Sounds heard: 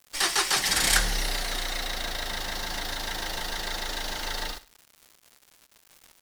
engine starting, car, motor vehicle (road), vehicle, engine